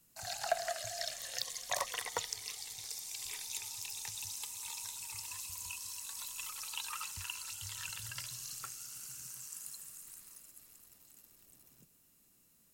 Pouring carbonated drinking water into glass. Recorded with studio condenser. Some compression added.
bottled, fizz, pouring, glass, water, fizzle, drinking, bubble